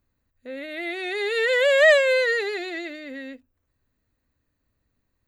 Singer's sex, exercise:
female, scales